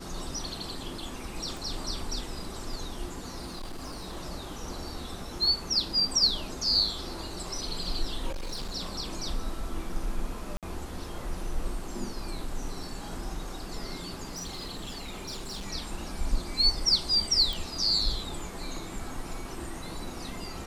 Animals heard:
Rufous-collared Sparrow